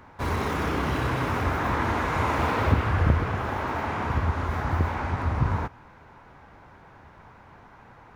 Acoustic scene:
street